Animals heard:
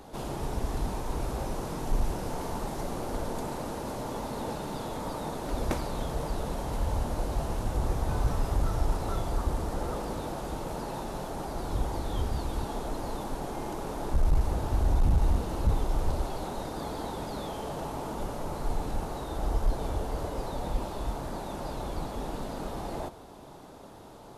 Canada Goose, Red-winged Blackbird